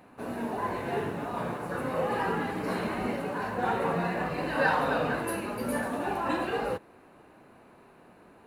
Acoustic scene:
cafe